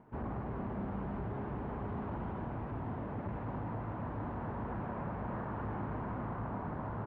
Traffic Intersection Rain 4
This is a recording of light traffic near an intersection in downtown Knoxville, TN, USA on a rainy evening.